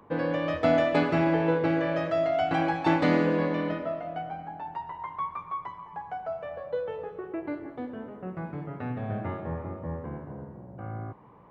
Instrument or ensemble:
solo piano